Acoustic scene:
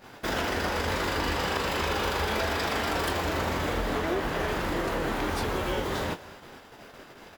residential area